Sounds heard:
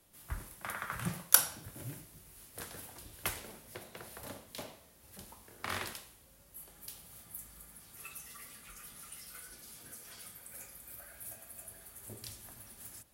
footsteps, light switch, running water